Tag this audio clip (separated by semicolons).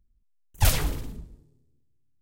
Synth; Laser; Shoot